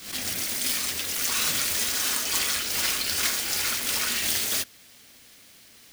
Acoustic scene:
kitchen